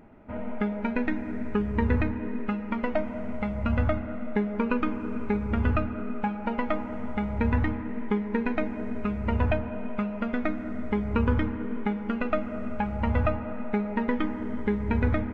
Arpeggio loop, kinda trancey/progressive. Atmospheric with reverb.